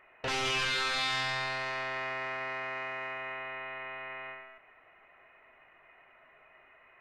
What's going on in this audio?
hard sitar hit